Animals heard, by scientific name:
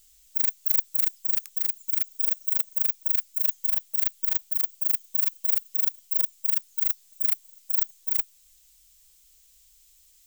Platycleis albopunctata